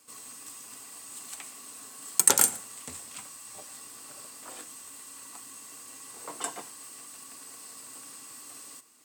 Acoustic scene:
kitchen